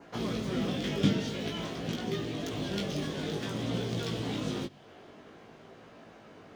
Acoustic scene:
subway station